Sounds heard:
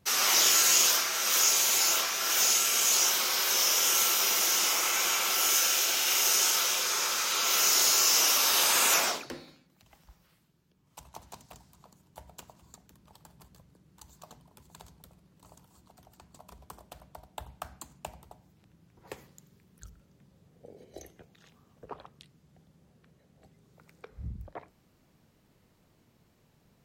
keyboard typing, vacuum cleaner